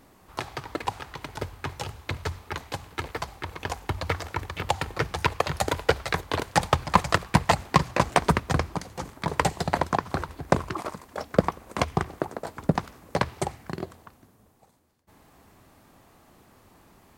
Hevoset, tulo, kaviot / Two horses approaching walking on asphalt, stopping, hooves clattering
Kaksi hevosta lähestyy käyden asfaltilla, pysähtyvät, kavioiden kopsetta.
Paikka/Place: Suomi / Finland / Kitee, Sarvisaari
Aika/Date: 12.07.1982